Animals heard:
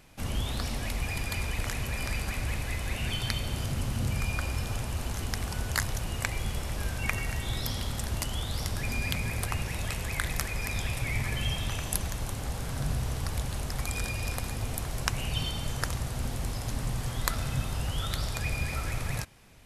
American Crow, Blue Jay, Northern Cardinal, Wood Thrush